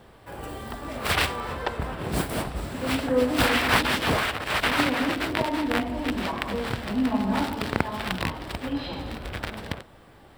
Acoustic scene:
subway station